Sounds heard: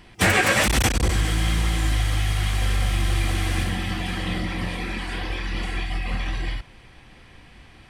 engine starting, car, motor vehicle (road), vehicle, engine